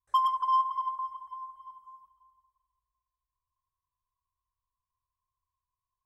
HITS & DRONES 16
Sound Fx created @ MarkatzSounds
great for broadcasting,commercials & such
Fx, broadcasting, Sound